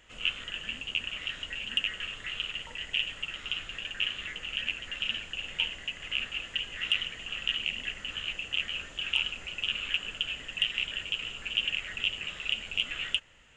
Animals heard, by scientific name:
Boana bischoffi, Boana faber, Leptodactylus latrans, Sphaenorhynchus surdus